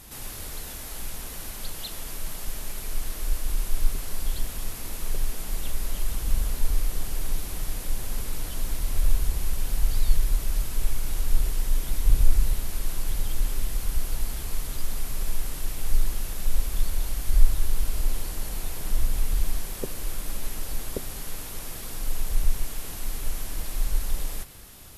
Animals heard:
Hawaii Amakihi, House Finch